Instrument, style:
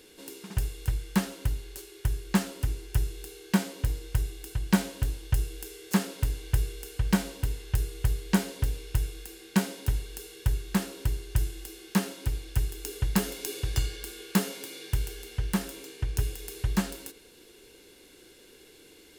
drum kit, rock